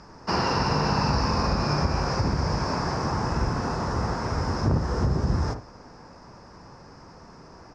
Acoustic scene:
street